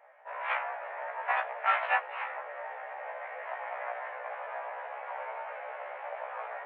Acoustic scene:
subway